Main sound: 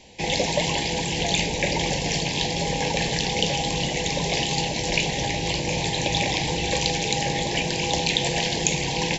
pump